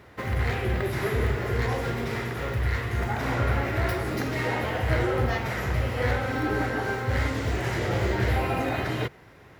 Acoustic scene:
crowded indoor